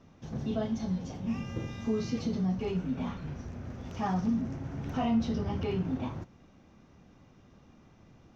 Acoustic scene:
bus